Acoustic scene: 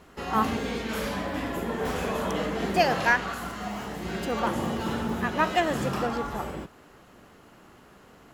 cafe